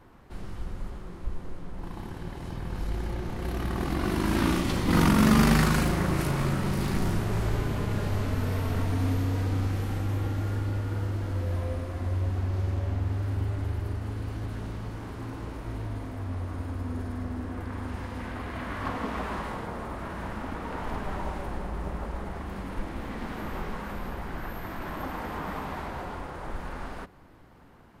Hillcrest Afternoon
A day in the small town of Hillcrest, CA, with traffic and people talking.
people, streets